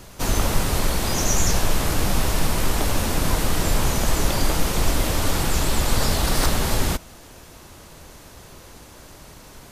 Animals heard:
American Redstart, Black-and-white Warbler, Magnolia Warbler